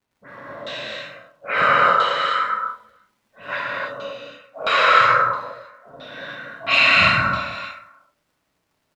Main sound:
sigh